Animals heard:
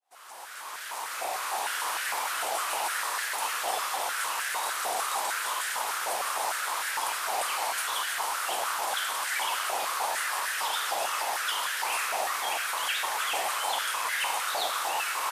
Black-headed Grosbeak